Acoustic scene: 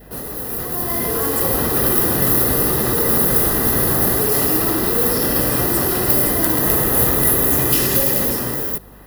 subway station